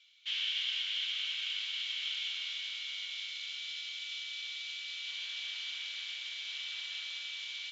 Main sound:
pump